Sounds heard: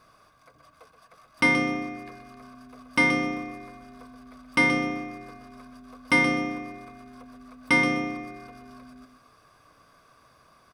clock, mechanisms